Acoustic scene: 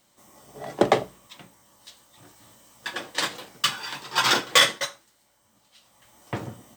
kitchen